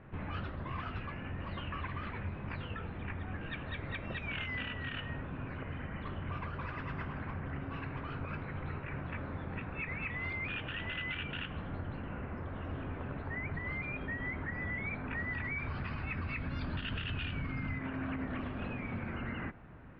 20060426.bolin.day.01
mixture of various bird species singing near a pond. Great Reed Warbler calls stand out / multiples cantos de pájaros cerca de una laguna
birds, field-recording, insects, marshes, nature